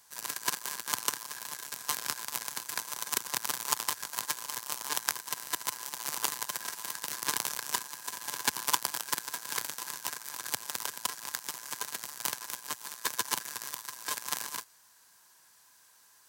KB Broken Record Crisp
Ears may hurt a bit
All kind of sounds.
record, digital, stereo, fx, crisp, crack, noise, sound-design, experimental, sfx, glitch, broken